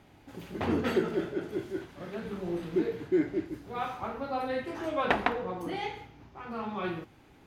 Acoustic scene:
restaurant